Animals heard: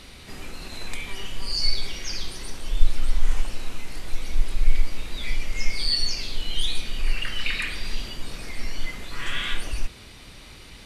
Apapane, Hawaii Creeper, Omao, Yellow-fronted Canary